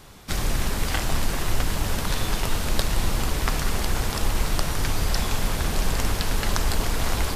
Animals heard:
Ovenbird